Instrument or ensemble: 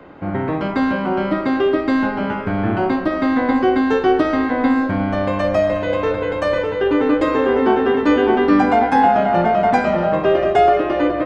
solo piano